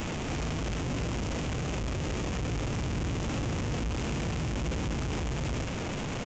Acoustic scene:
subway